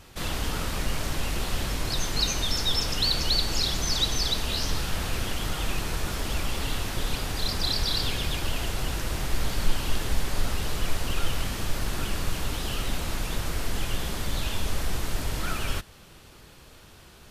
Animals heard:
American Crow, Indigo Bunting, Mourning Warbler, Red-eyed Vireo